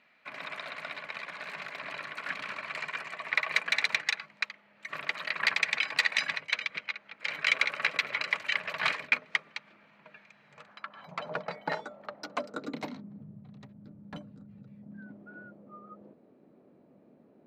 An anchor chain on a boat being raised up out of deep water by an electrical motor winch.
anchor, anchor-chain, boat, boat-anchor, field-recording, water, winch